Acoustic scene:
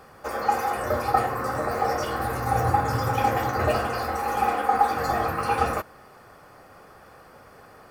restroom